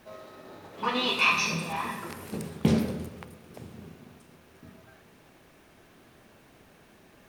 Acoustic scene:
elevator